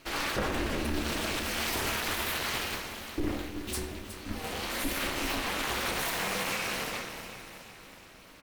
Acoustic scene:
elevator